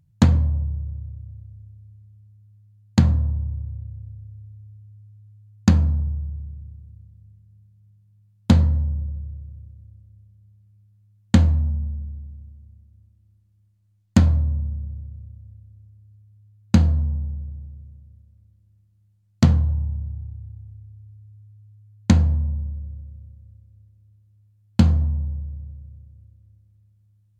Ganon Low Tom Drum
Low tom drum hit with ringing EQ'd out
drums, tom, percussion, hit, drum